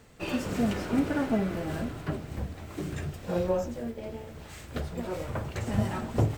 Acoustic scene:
elevator